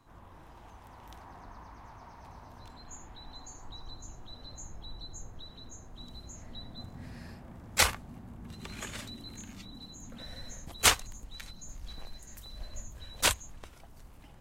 Digging a grave!
digging, earth, field-recording, gardening, grave, sun